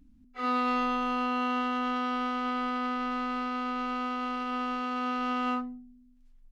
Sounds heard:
bowed string instrument, musical instrument, music